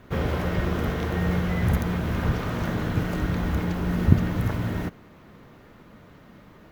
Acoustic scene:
residential area